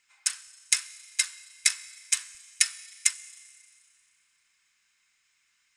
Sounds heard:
clock, mechanisms